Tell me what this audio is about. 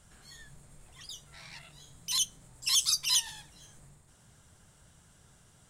Lorikeet Parrot Calls, Ensemble, A
Raw audio from within the 'Lorikeet' enclosure at Jacksonville Zoo in Florida. You can also hear deep squawks from another enclosure in the distance.
An example of how you might credit is by putting this in the description/credits:
The sound was recorded using a "H1 Zoom recorder" on 22nd August 2017.
bird, parrot, zoo, group, birds, lorikeet, ensemble, calls, calling, call